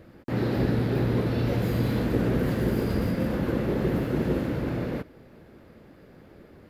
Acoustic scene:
subway station